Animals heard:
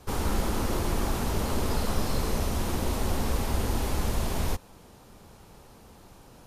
Black-throated Blue Warbler